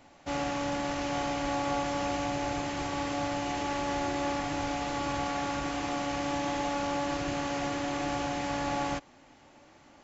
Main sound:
fan